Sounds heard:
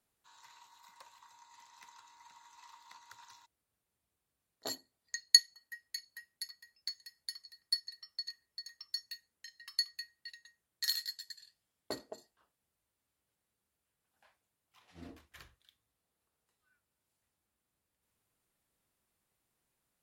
coffee machine, cutlery dishes, keyboard typing, window open close